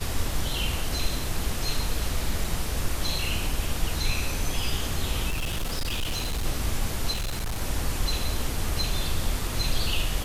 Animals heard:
American Robin, Black-throated Green Warbler, Red-eyed Vireo, Scarlet Tanager